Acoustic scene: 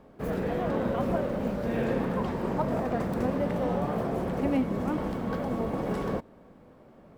subway station